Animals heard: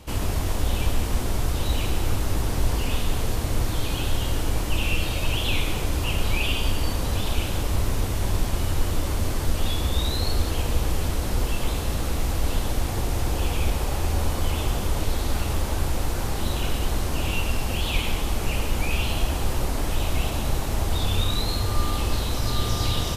Black-throated Green Warbler, Eastern Wood pewee, Ovenbird, Red-eyed Vireo, Scarlet Tanager